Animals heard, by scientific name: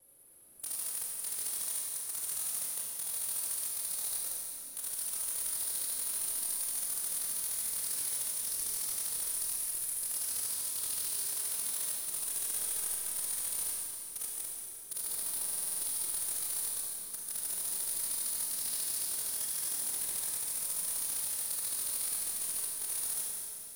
Tettigonia viridissima